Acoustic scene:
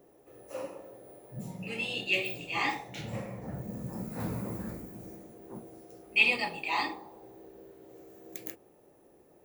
elevator